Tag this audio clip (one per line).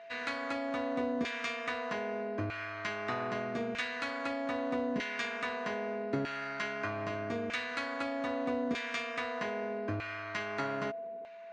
Records
acoustic-piano
Piano
Keys
melody